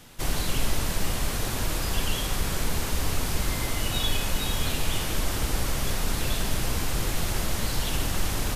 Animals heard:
Hermit Thrush, Red-eyed Vireo